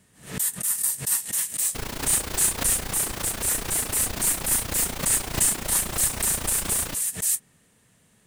Aerosol spray can - Binaural
Here's a short recording of an aerosol spray can recorded with a binaural setup.
** USE HEADPHONES FOR THIS RECORDING**
spray-can, air-freshener, field-recording, aerosol, binaural-imaging, headphones, binaural, dummy-head